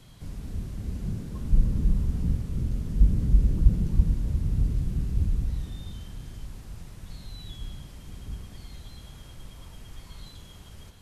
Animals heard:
Gray Hawk